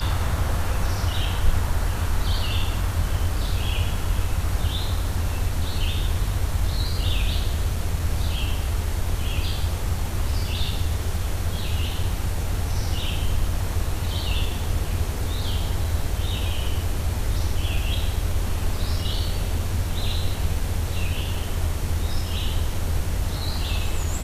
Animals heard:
Black-and-white Warbler, Red-eyed Vireo